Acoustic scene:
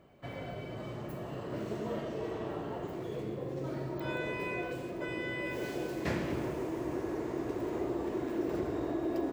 subway station